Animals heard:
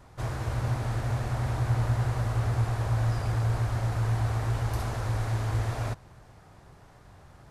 Red-winged Blackbird